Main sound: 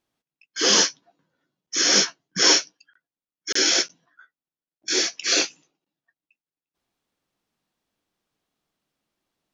sniff